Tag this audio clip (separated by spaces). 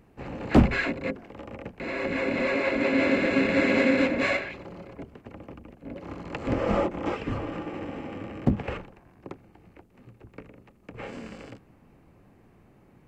water trosol spaced-pair ice lever crack creak thump squeal field-recording hydrophones groan